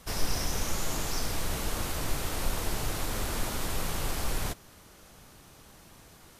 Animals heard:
Northern Parula